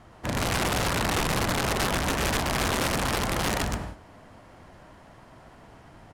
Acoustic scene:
street